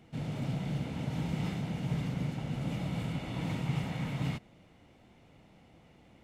train passing High Quality Surround
freighttrain passes by recorded with H2n sourround M/S and XY layered.